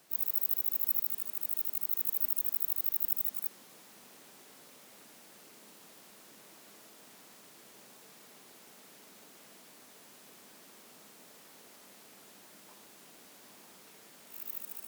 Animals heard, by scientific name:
Bicolorana bicolor